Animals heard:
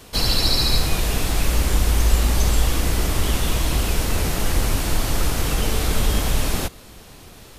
Blackburnian Warbler, Pine Warbler, Red-eyed Vireo